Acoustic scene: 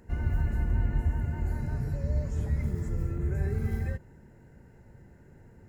car